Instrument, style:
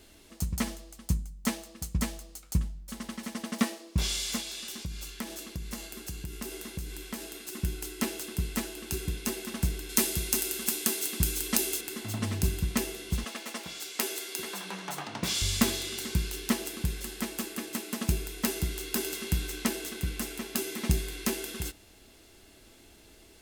drum kit, dance